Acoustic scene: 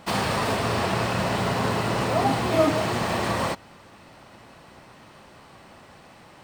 residential area